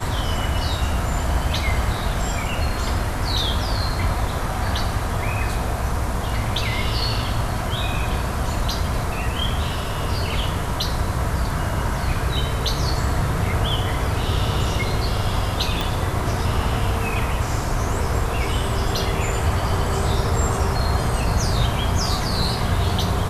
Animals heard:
Gray Catbird, Red-winged Blackbird